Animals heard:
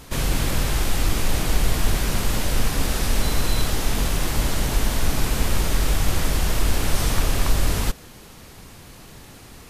Black-throated Green Warbler